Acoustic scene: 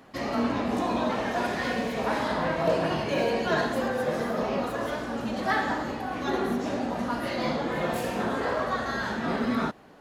crowded indoor